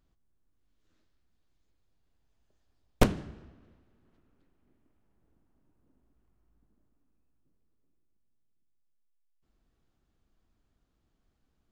A single firework with almost no other background noise (almost). Recorded in Southampton, UK on New Years Eve 2018 on a Zoom H5 with custom mic capsules.